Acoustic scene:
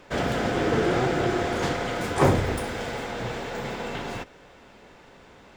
subway